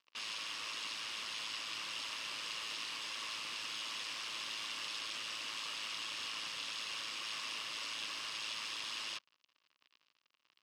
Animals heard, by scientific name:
Roeseliana roeselii